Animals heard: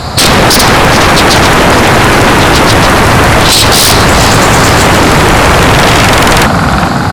American Goldfinch, Eastern Phoebe